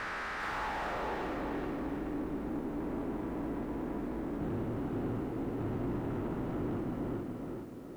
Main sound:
valve